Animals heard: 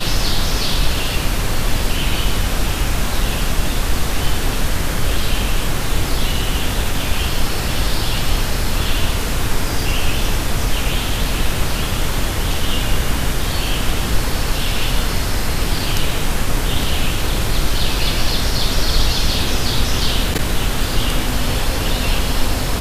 Ovenbird, Pine Warbler, Red-eyed Vireo